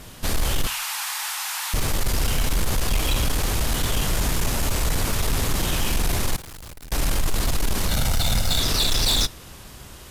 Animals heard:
Ovenbird, Red-eyed Vireo